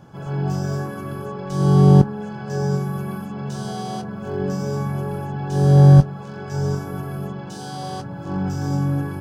One of four somewhat related sounds, somewhat droning, somewhat glitchy. It's late, I hit record, the red light scares me.
ambient, delay, drone, experimental, glitch